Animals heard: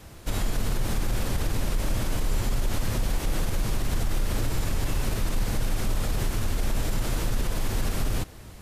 Hermit Thrush